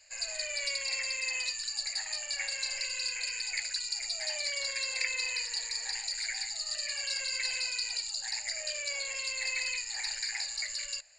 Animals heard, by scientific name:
Dendropsophus nanus, Leptodactylus podicipinus, Physalaemus albonotatus, Physalaemus cuvieri, Pithecopus azureus